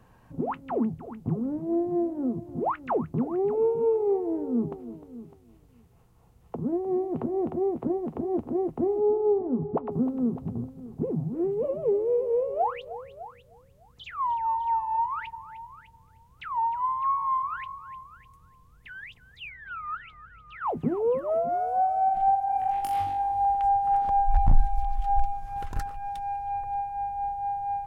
Sounds made with a theremin